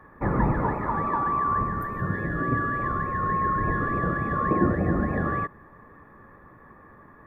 Sounds of cars being scared by thunder. Recorded with zoom h4n.
thunder, sirens, storm